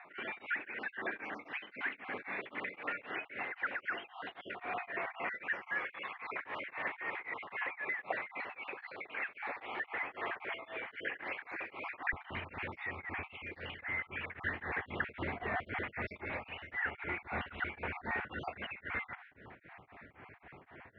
20090501.dawn.chorus.02
birds singing at dawn (6 am) near Carcabuey, S Spain. Blackbird, house sparrow, starling and nightingale among others. Some dog barkings and distant traffic. Sennheiser MKH60 + MKH30 into Shure FP24 preamp, Edirol R09 recorder. Decoded to mid-side stereo with free Voxengo VST plugin
ambiance, field-recording, birds, nature, spring, andalusia